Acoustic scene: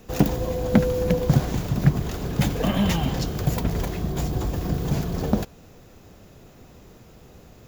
bus